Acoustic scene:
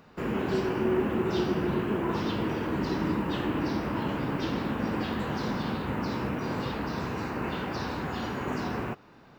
residential area